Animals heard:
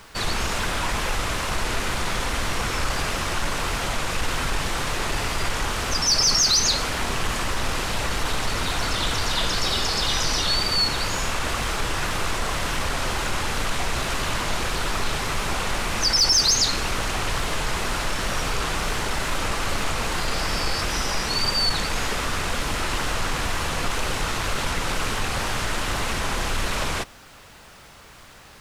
Black-throated Green Warbler, Ovenbird, Yellow Warbler